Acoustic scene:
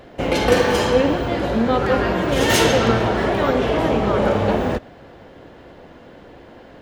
crowded indoor